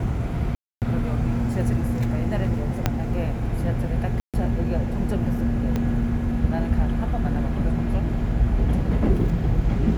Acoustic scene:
subway